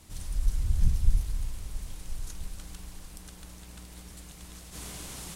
Dry Leafy Gusts
Gentle gusts of wind playing through a yew tree and surrounding dry oak leaves. This is a low-tech mono recording using an electret mike plugged into a laptop. Still, the dry leaves and twigs have chime-like charm.
ambiance, field-recording, leaves, loopable, tree, twigs, wind